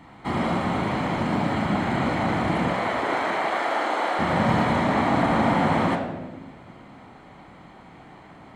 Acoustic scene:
street